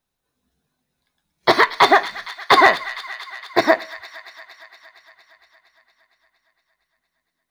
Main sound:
cough